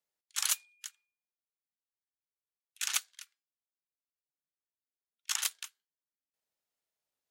GUNMech M1 GARAND SLIDE PULL BACK MP
Field recording of an M1 Garand slide being pulled back. This sound was recorded at On Target in Kalamazoo, MI.
grand, gun, wwii, mechanism, slide